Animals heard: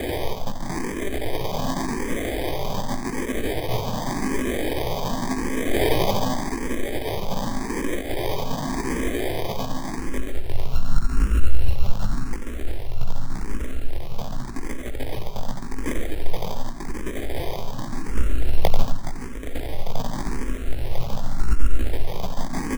Hawaii Amakihi